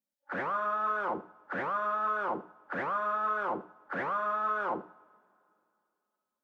Alien Alarm
Big ole vocal flanger
space, warning, alarm, sci-fi, klaxon, siren, alert, alien, scifi